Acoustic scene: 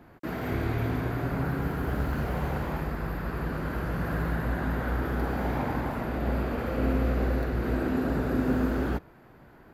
street